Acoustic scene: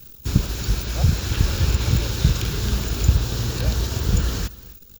residential area